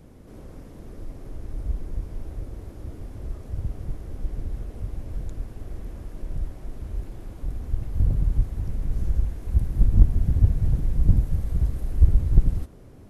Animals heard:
Canada Goose